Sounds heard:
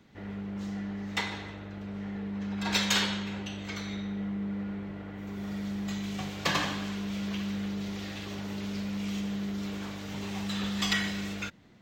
cutlery dishes, microwave, running water